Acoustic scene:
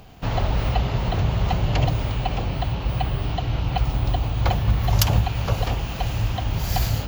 car